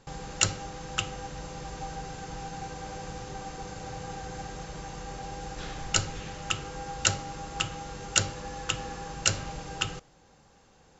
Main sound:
valve